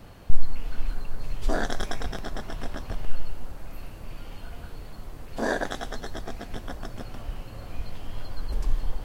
A protective possum getting defensive as I walk past her tree